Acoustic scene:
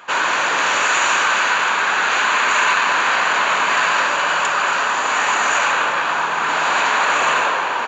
street